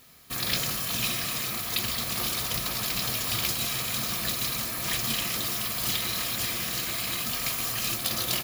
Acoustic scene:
kitchen